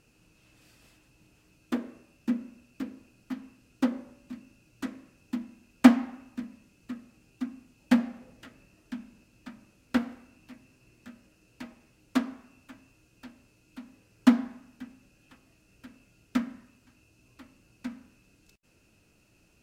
Trash Can Tap
Me gently tapping on a trash can with a wooden spoon.
can, MTC500-M002-s13, tap, trash